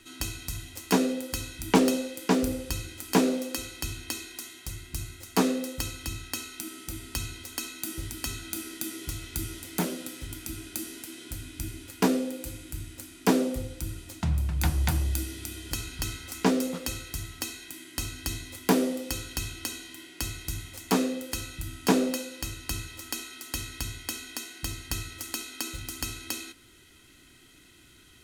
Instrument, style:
drum kit, latin